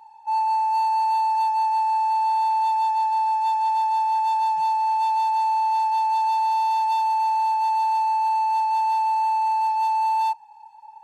Alto Recorder A5
Quick sampling of a plastic alto recorder with vibrato. Enjoy!
Recorded with 2x Rhode NT-1A's in a dry space up close.
woodwind, plastic-recorder